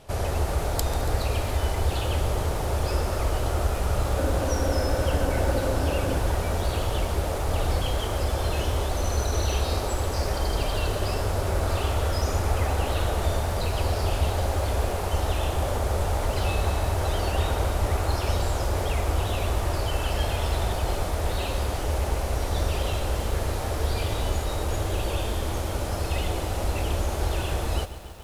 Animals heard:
Song Sparrow, unidentified bird